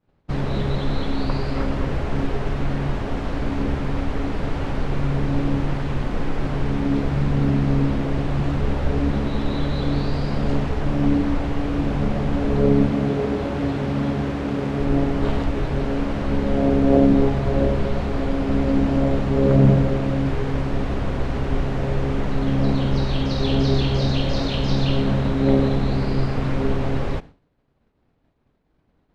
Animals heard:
Black-throated Blue Warbler, Ovenbird